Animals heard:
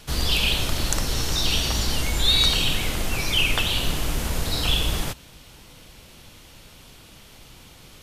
Hermit Thrush, Ovenbird, Red-eyed Vireo